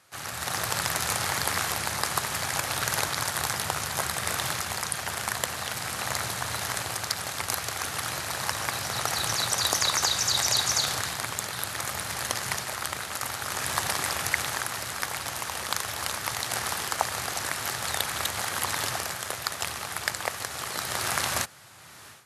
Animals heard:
Ovenbird